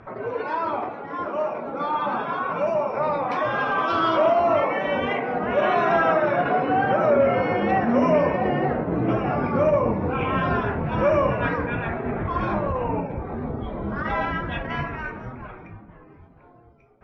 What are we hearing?
original "La Plaga Theater Ensamble" recording slightly processed
recording, voices